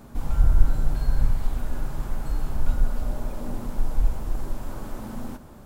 Out on the patio recording with a laptop and USB microphone. There may be a dog bark in here somewhere.
patio, atmosphere, field-recording, outdoor